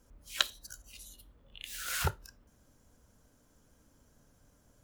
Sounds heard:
domestic sounds and home sounds